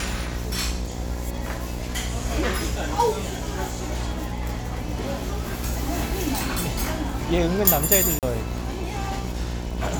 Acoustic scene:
restaurant